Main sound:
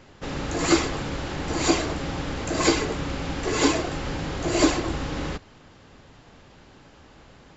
slide rail